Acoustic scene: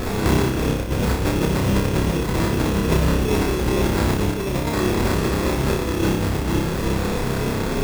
street